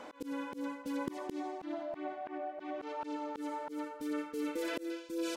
Phasewaver Sample, Preset 2 Double Sine Force Lead - Phase Distortion VST, VST3, Audio Unit
Preset 2 Double Sine Force, lead sample of Phasewaver, a polyphonic phase distortion synthesizer (VST, VST3 and Audio Unit plugin).